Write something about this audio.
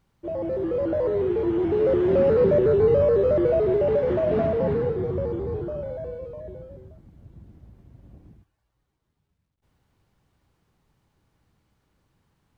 Satellite passing by
Robot